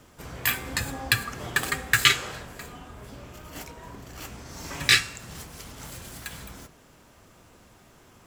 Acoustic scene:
restaurant